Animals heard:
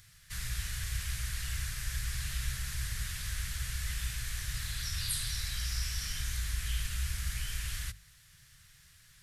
American Goldfinch